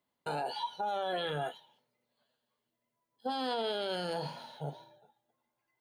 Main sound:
sigh